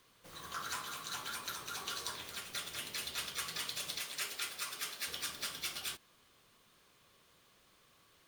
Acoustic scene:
restroom